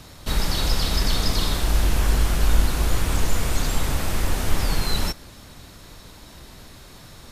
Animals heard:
Black-throated Blue Warbler, Blackburnian Warbler, Ovenbird